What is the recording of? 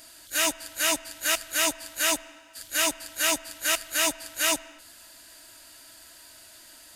100 Distorto Vox Rythm 01
Rythm, Vox